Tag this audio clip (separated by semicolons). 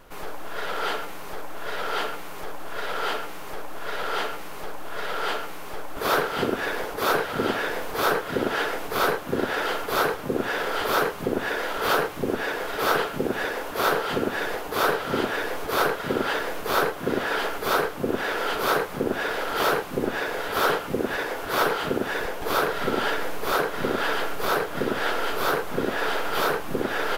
breath; runing-repiration; scaling-respiration